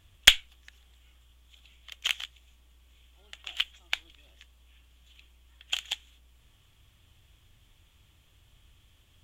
I tried to record a sound of me ejecting and reinserting a Game Boy game - unfortunately, the quality of my microphone has all but destroyed this sound. I'm sure there's a better use that this could be put to, though.